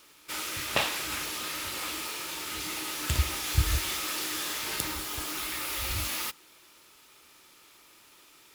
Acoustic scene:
restroom